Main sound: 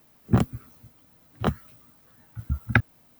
sneeze